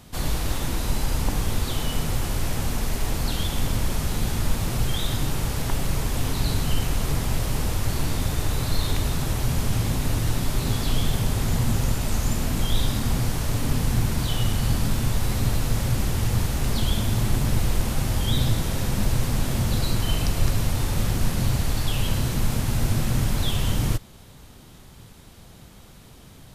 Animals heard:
Blackburnian Warbler, Eastern Wood pewee, Red-eyed Vireo